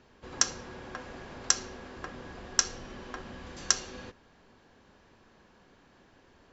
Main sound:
valve